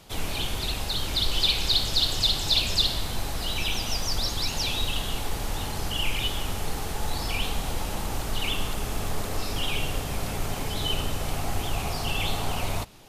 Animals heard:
Chestnut-sided Warbler, Ovenbird, Red-eyed Vireo, Scarlet Tanager